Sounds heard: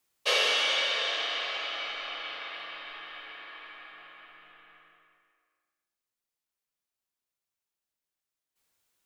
crash cymbal, cymbal, percussion, musical instrument, music